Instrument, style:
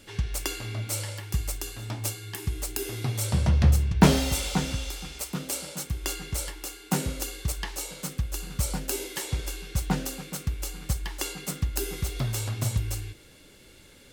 drum kit, afrocuban